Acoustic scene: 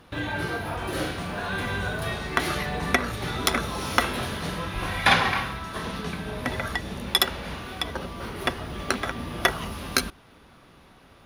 restaurant